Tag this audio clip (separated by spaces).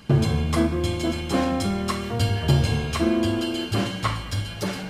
bebop sampled-instruments